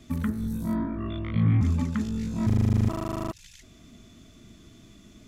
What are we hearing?
Some IDM In fruity loops.... Yay
Mostly taking made drumloops and melodies and changing the time and pitch to miniscule amounts.